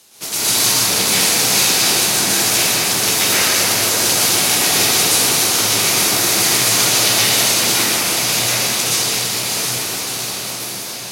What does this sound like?
A recording of rain falling on concrete.